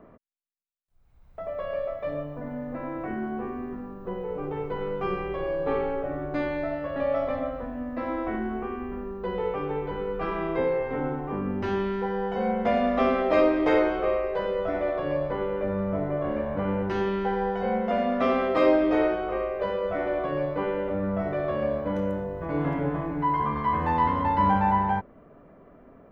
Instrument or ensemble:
solo piano